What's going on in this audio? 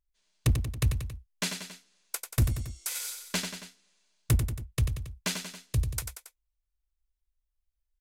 beat with snare 4 4 125bpm blobby type kick fizzy hats 3456-3467
beat with snare 4 4 125bpm blobby type kick fizzy hats
drum-loop, groovy, quantized, percs, loop, beat, drum, dance